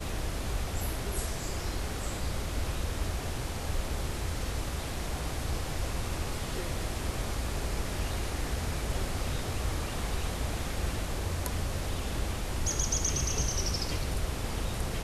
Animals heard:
Downy Woodpecker